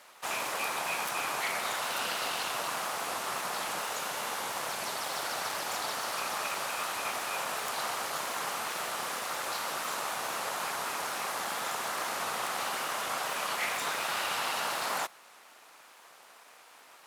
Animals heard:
Red-winged Blackbird, Tufted Titmouse